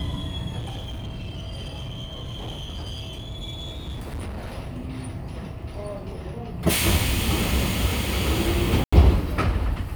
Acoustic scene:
subway